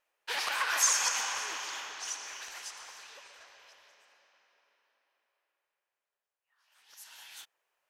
Ghost Whispers
Recording of serveral people whispering, open panned and with reverb added.
Performed and recorded by the students of the Sound Design Workshop, from the Video Games and Animation career, Playa Hermosa, Maldonado, Uruguay.
Focusrite 2i2 3rd Gen
Sennheiser MKH50
crazy, creepy, fearful, ghost, ghostly, Halloween, hallucination, haunt, haunted, hell, insanity, loon, mind, nightmare, paranormal, phantom, psycho, scary, sinister, spectre, spooky, whisper, whispers